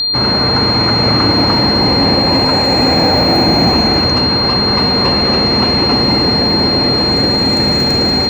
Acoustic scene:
street